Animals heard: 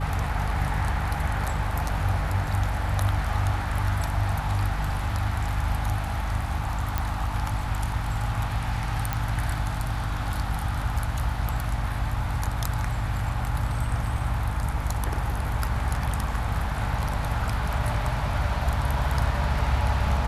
Tufted Titmouse, unidentified bird